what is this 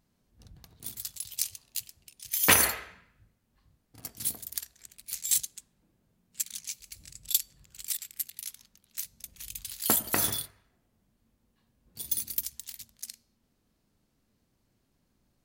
Keys in hands and on table
Sound of keys throwing on the table and taking.
chair, clang, cling, hit, holz, impact, iron, key, keychain, keyring, keys, metal, metall, metallic, percussion, rattle, schl, ssel, steel, stuhl, table, ting, tisch, wood, wooden